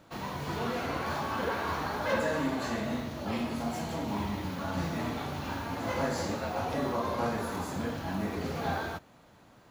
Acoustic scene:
crowded indoor